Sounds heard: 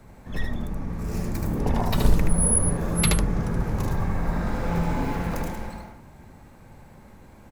squeak